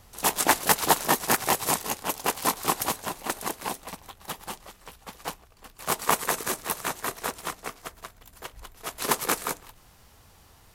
Here are the sounds recorded from various objects.
lapoterie, france, kit, mysounds, rennes